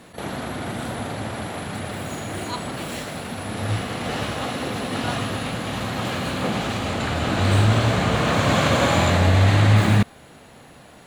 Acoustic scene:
street